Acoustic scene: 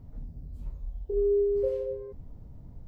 elevator